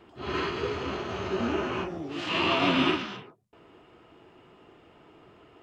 Monster wheezing 3
A monster wheezing.
Source material recorded with either a RØDE Nt-2A or AKG D5S.